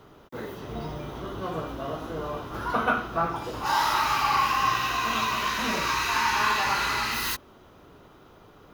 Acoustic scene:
cafe